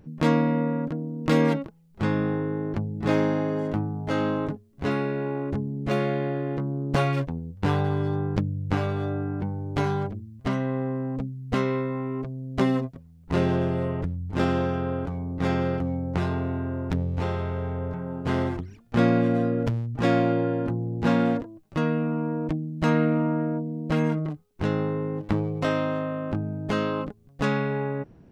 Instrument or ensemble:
acoustic guitar